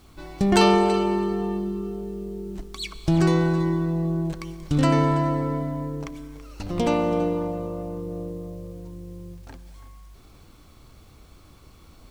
slow, dreamy, 7th chords played on a nylon string guitar.
nylon, guitar, chord, seventh